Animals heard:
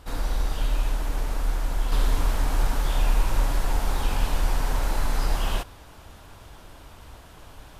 Ovenbird, Red-eyed Vireo